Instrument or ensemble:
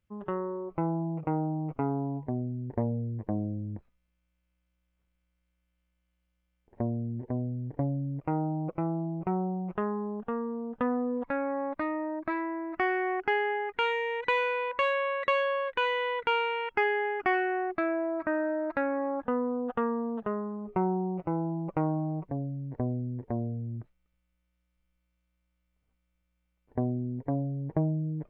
electric guitar